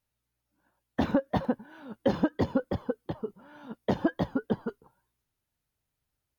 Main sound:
cough